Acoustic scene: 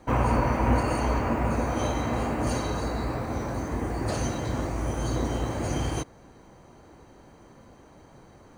street